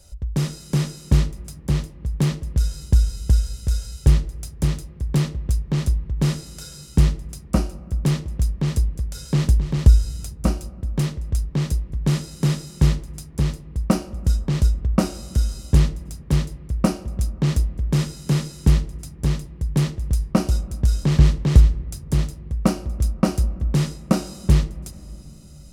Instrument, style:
drum kit, neworleans